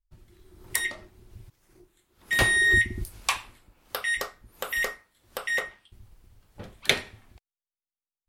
KitchenEquipment DishwasherSetup Mono 16bit
Setting up the dishwasher
bit, 16